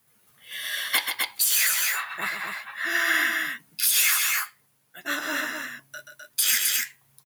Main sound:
sneeze